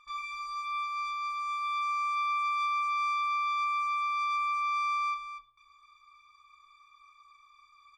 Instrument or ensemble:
tenor saxophone